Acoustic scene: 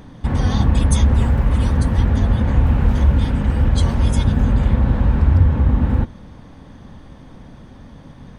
car